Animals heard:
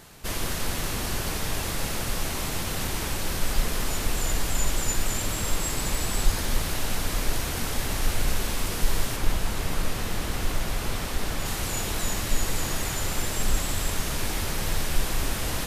Golden-crowned Kinglet